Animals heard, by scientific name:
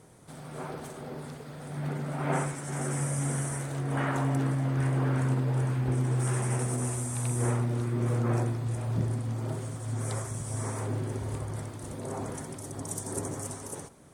Pauropsalta mneme